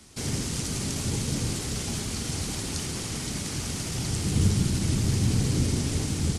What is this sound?
Rainy night
I didn't notice many good rain sounds on this site so I decided to leave my mic recording beside my window :P it's pretty short but enjoy
Recorded with Sony HDR PJ260V then edited with Audacity
ambient, sound, shower, low, bassy, deep, thunder, ambiance, rumble, ambiant, rain, ambience, atmosphere, rolling